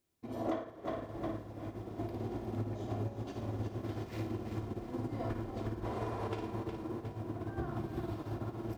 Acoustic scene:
crowded indoor